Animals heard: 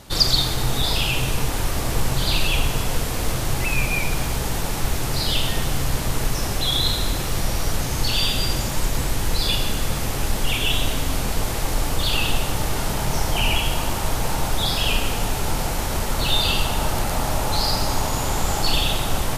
Black-throated Green Warbler, Ovenbird, Red-eyed Vireo, Unknown